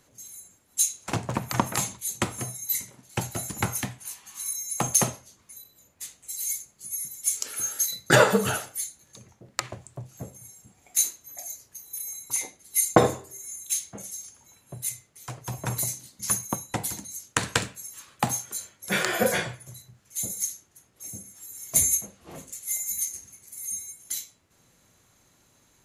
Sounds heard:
keyboard typing, keychain